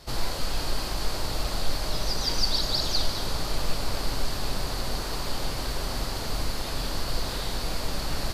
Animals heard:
Chestnut-sided Warbler